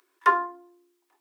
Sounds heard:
bowed string instrument, musical instrument, music